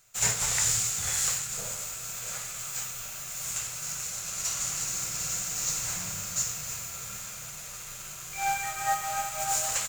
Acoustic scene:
elevator